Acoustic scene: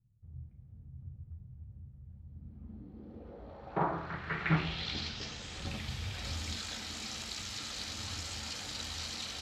restroom